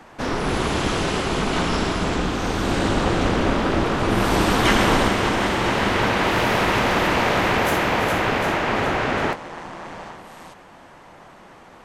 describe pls
noisy drone sounds based on fieldrecordings, nice to layer with deep basses for dubstep sounds
noise, dub, experimental, sounddesign, reaktor, drones, fieldrecording